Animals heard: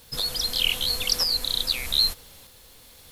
Eurasian Skylark